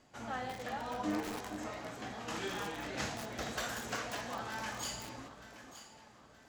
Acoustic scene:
cafe